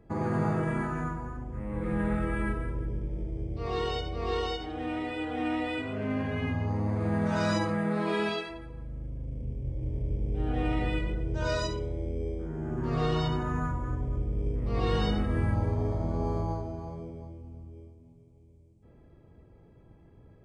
An orchestral violin track. The notes of these short compositions were picked entirely at random, but produce an intelligent and interesting, classical feel.